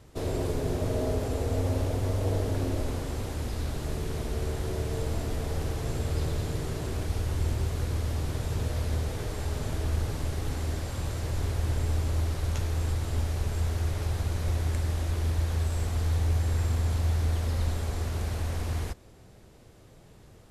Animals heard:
American Goldfinch, Cedar Waxwing